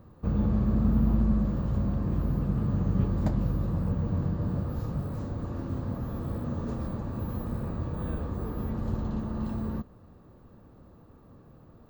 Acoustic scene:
bus